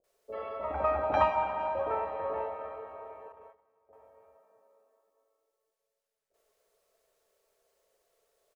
Fast phrase expressing a question mark or expectation.